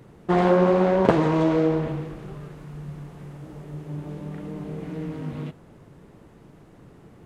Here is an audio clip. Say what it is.
003[laguna.seca]102818
Laguna Seca GT Race, 3 minutes of audio from the Corkscrew.